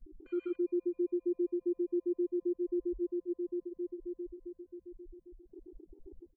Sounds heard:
mallet percussion, percussion, musical instrument, music